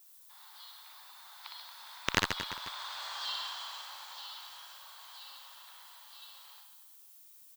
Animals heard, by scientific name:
Neotibicen latifasciatus